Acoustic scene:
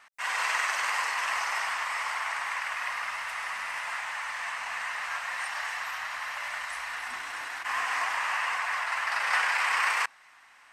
street